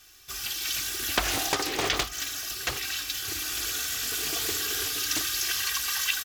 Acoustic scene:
kitchen